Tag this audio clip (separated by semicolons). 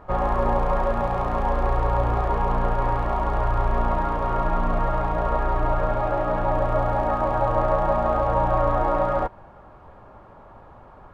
ambient; atmosphere; atmospheric; classical; deep; drone; electronic; emotional; experimental; meditation; music; pad; relax; soundscape; space